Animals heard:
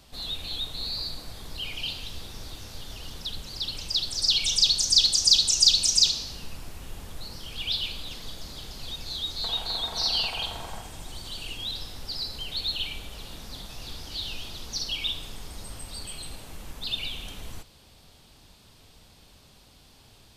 Black-throated Blue Warbler, Blackpoll Warbler, Hairy Woodpecker, Ovenbird, Red-eyed Vireo, Tennessee Warbler